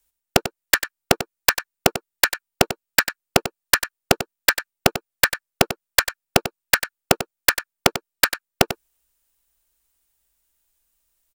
RACCA GUILLAUME 2019 2020 turnsignalblinking
This song has been created from generating rythmth track on Audacity. I set the tempo at 160 pbm, 2 beats ber par for 70 bars. I took the metronom tick and I set the MIDI pitch strong beat at 58 and the MIDI pitch weak beat at 58 too.
sounds, blinking, turn, car, signal